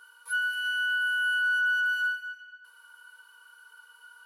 Flute Sustained 7th
These sounds are samples taken from our 'Music Based on Final Fantasy' album which will be released on 25th April 2017.
Flute, Music-Based-on-Final-Fantasy, Reed, Sample